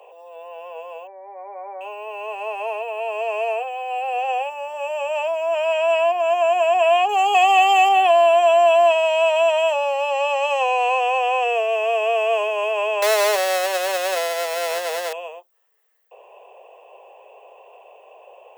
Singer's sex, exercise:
male, scales